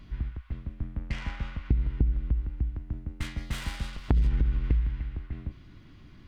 a custom drum beat programned long time ago, still sounds fresh, loud and quite useful in many ways.